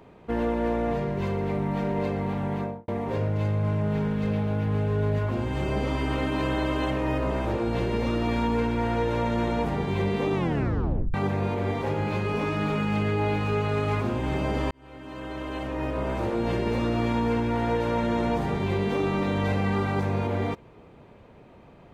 Emotional Uplifting Soundtrack - For Her
hans, violin, dramatic, zimmer, cinematic, sad, bass, orchestra, inception, movie, uplifting, emotional, soundtrack, romantic, film, strings, outro, orchestral, score